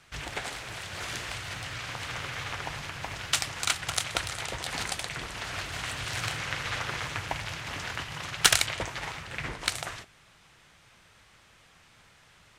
Landslide effect I made for extra credit. Includes oniwe's stones-falling-in-quarry-binarual, benboncan's rockfall-in-mine, and inspectorj's cracking-crunching-a.
disaster, earth, landslide, natural, quake, rocks, shaking